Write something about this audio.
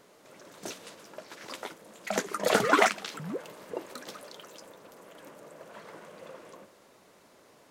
20150718 fjord.inlet.loud
Sea waves splashing inside a calm rocky inlet near Nusfjord, Lofoten, Norway. Recording this was 'tricky', to say the least. Primo EM172 capsules inside widscreens, FEL Microphone Amplifier BMA2, PCM-M10 recorder